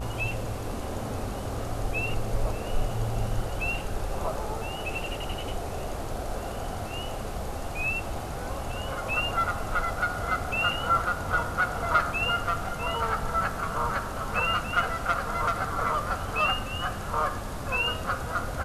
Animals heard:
Canada Goose